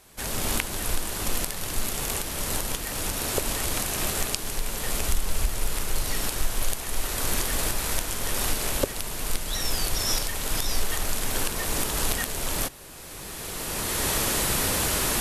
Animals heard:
Erckel's Francolin, Hawaii Amakihi